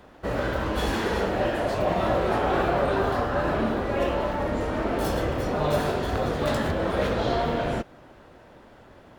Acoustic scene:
crowded indoor